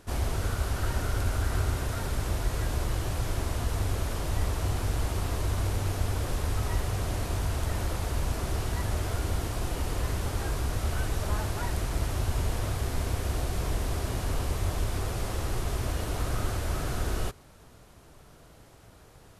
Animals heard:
American Crow, Canada Goose